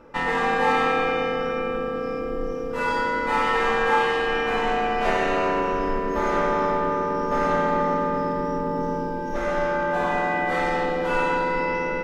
bells jerusalem
Evening recording with ambient crickets and other background noises.
ambient, bells, carillon, church, field-recording